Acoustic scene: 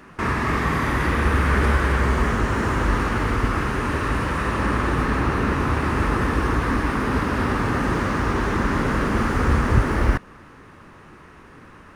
street